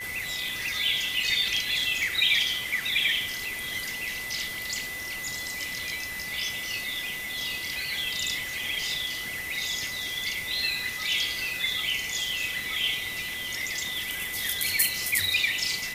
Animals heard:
White-browed Robin-Chat